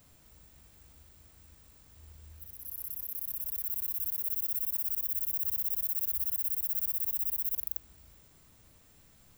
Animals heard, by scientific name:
Platycleis escalerai